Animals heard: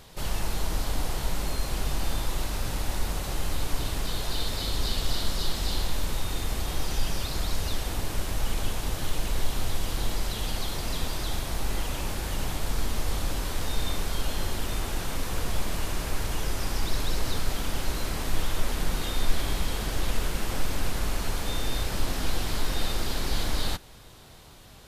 Black-capped Chickadee, Chestnut-sided Warbler, Ovenbird